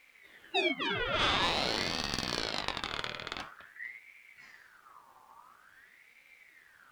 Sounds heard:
door, domestic sounds and home sounds